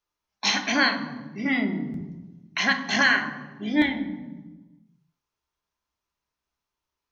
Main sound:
throat clearing